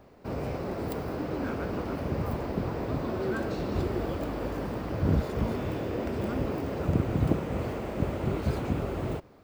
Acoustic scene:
park